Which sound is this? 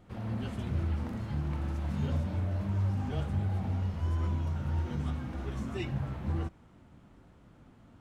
This is a recording I got sat outside a retro clothes shop on Portobello Road in London. Distant music combined with the market and people walking past creates a busy scene with the busy road that runs over the top of the market giving a nice base to fill out the recording.
Urban, Talking, Portobello-Road, Traffic, Multicultural, Market, Busy, town, London, Field-recording, Street, Portobello-Market, Portobello, Free, shops, City